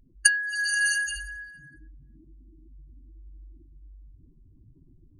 Knock on vase.
Recorded: 11-02-2013.
bottle, knock, tap, vase